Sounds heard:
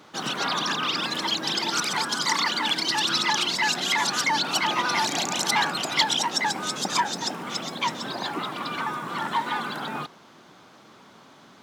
chirp and tweet, bird vocalization and bird call and bird song, bird, wild animals, animal